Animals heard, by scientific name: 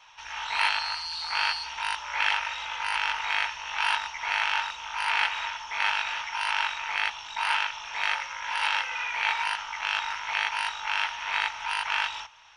Elachistocleis matogrosso, Physalaemus albonotatus, Pithecopus azureus, Scinax fuscovarius